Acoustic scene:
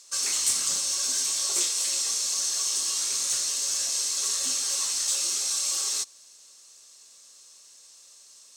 restroom